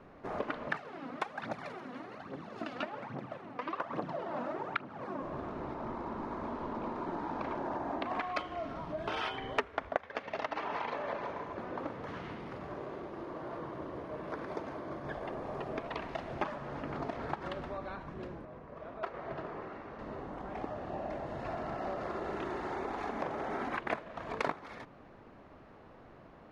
Skate Board Park Zurich
Zurich skate park is the audio recorded from a skate park near the Langstrasse area in Zurich city.